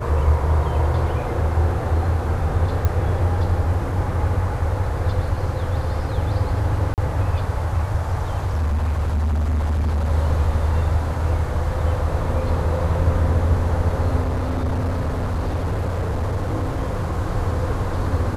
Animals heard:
American Robin, Common Yellowthroat, Red-winged Blackbird